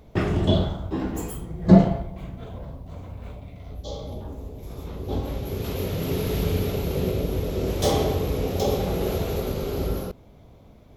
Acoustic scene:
elevator